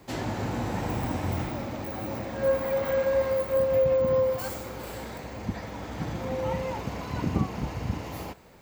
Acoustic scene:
street